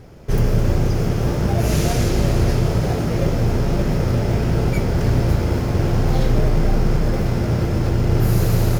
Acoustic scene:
subway